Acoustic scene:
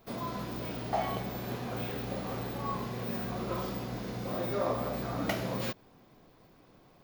cafe